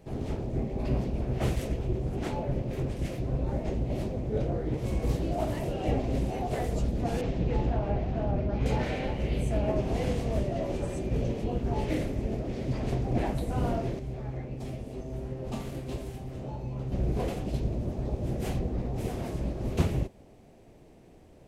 Target superstore on a Wednesday evening
Recording of a Target supermarket at around 6pm on a weekday evening
field-recording, shopping, shop, superstore, Target, supermarket, ambience